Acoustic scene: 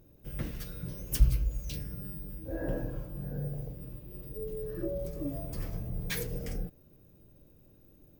elevator